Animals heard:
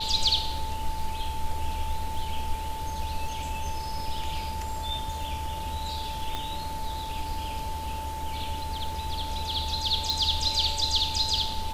Blue-headed Vireo, Eastern Wood pewee, Ovenbird, Red-eyed Vireo, Song Sparrow